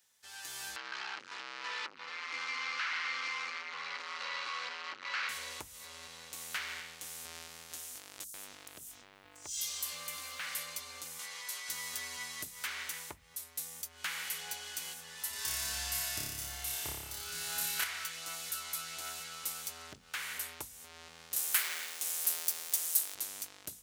Debe Givu
64bpm, E, loop, minor, music